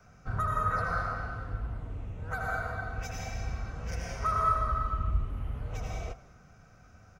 Barking Geese echo
goose, honking, honk, pond, quack, geese